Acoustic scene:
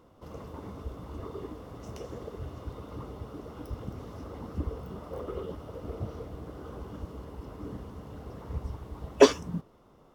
subway